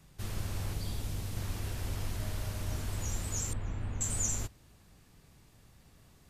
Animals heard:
Black-and-white Warbler, Yellow-bellied Flycatcher